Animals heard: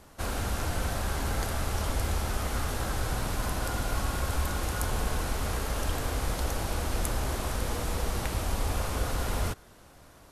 Canada Goose